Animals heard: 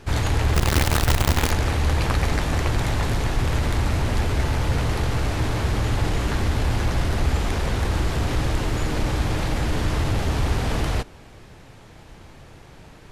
Black-capped Chickadee